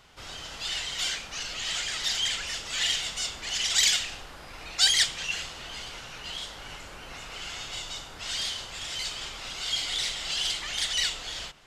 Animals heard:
Crimson-fronted Parakeet